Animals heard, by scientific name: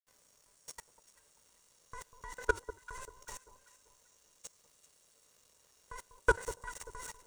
Boana faber